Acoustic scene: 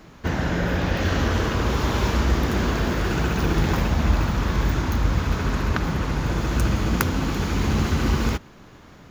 residential area